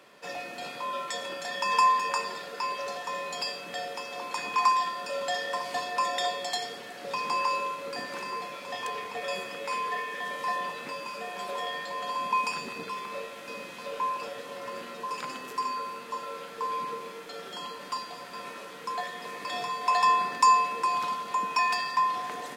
20110804 grazing.cows.11
cow grazing + bells in a mountain area, some voices in background. Recorded near Ermita de la Virgen de la Loma de Orio (Villoslada de Cameros, Spain). Shure WL183, Fel preamp, PCM M10 recorder.